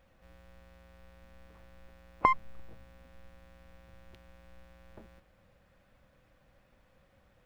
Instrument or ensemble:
electric guitar